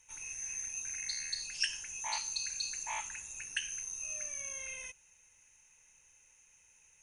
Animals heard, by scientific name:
Dendropsophus minutus, Dendropsophus nanus, Leptodactylus podicipinus, Physalaemus albonotatus, Scinax fuscovarius